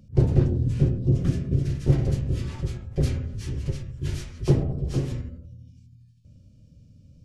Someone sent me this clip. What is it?
ductrustle dark
Shaking a large thin metal box.
impact, dark, plate, duct, metal, shake, rustle